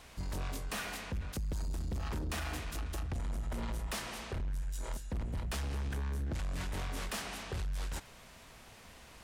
EDM Sample 2
An EDM beat. This sound would probably work best in dance/DJ/EDM songs. It's really cool-sounding. This sound was created with Groovepad.
beat, beat-drop, build-up, buildup, dance, dj, drop, drop-beat, dub, dub-step, dubstep, edm, effect, electronic, fx, glitch-hop, groove, house, melody, music, rave, rythm, song